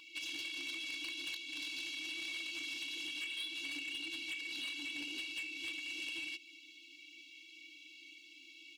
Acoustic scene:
subway station